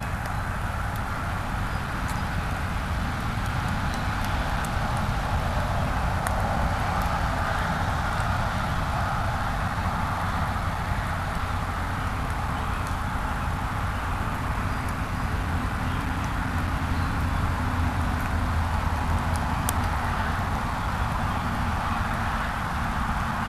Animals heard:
Song Sparrow